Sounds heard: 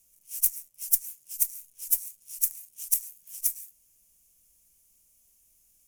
rattle (instrument), percussion, musical instrument, music